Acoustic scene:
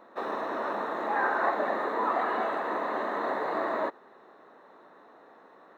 street